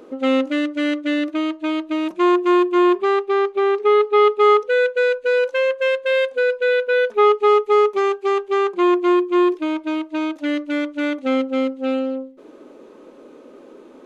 Sax Alto - C minor
Part of the Good-sounds dataset of monophonic instrumental sounds.
instrument::sax_alto
note::C
good-sounds-id::6606
mode::natural minor